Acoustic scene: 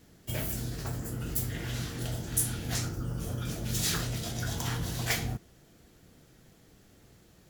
restroom